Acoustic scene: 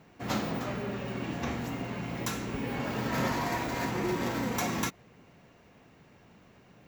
cafe